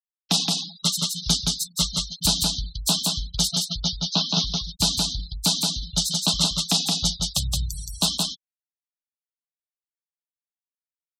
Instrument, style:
drum kit, neworleans